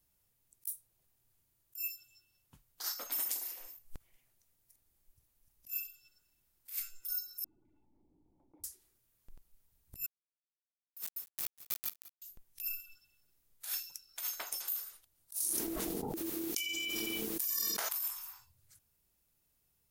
Tire gauge pin ringing and clicks
Me playing around with a belt clip on a tire gauge my dad gave me. The sounds are of me taking it off and putting it back on. Recorded autolevel via TASCAM DR-07 MkII XY pattern.
Potential uses
- Grenade pins
- Firing pins on firearms (the clicking sound)
- M1 Garand clips if you're desperate in a WWII flick for school
- Possibly reverb trails for gunfire
firearm, firing, floor, grenade, gun, military, pin, pistol, rifle, tascam, throw, weapon, wood